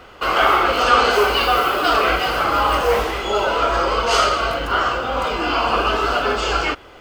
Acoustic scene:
cafe